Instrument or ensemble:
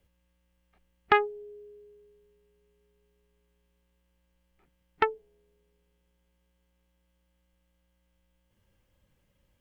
electric guitar